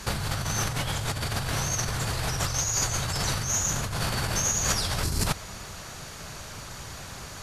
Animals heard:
Buff-throated Saltator